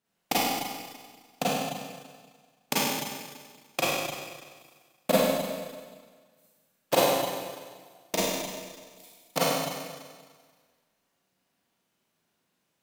Alarm clock, hit snooze button
Hitting the snooze button on a plastic digital alarm clock
radio, snooze